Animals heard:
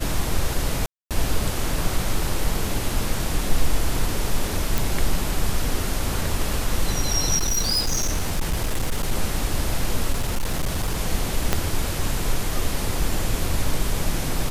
Black-throated Green Warbler, Yellow-rumped Warbler